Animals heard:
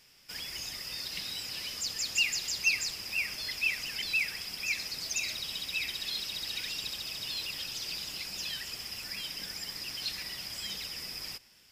Black-backed Puffback